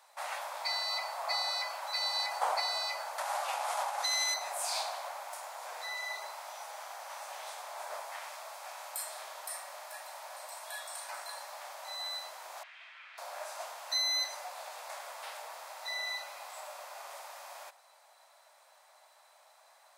Office and UPS sounds 4
Suddenly electricity was lost in the office and UPS start to squeak.
Recorded 2012-09-28 03:15 pm.
AB-stereo
squeak, UPS-sound